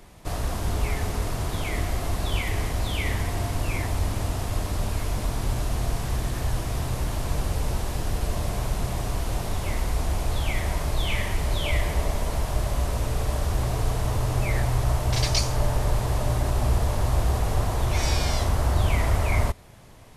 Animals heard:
Gray Catbird, Northern Cardinal, Veery